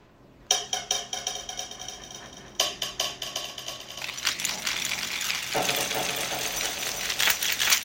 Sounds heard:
keychain, light switch